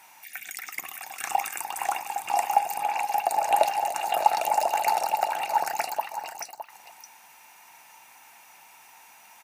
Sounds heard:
fill (with liquid), trickle and dribble, liquid, pour